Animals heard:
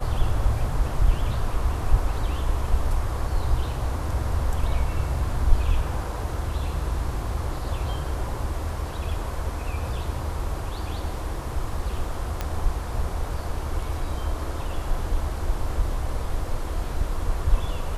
Baltimore Oriole, Red-eyed Vireo